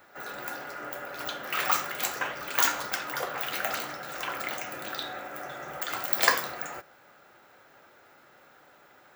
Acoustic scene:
restroom